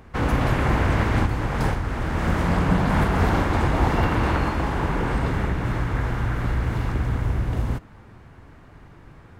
Door Open to Traffic
door, open, traffic